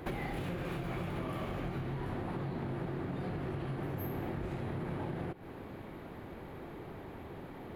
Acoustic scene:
elevator